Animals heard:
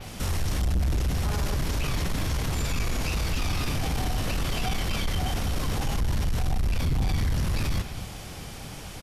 Brown Jay